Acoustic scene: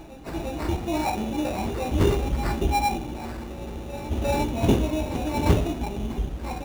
subway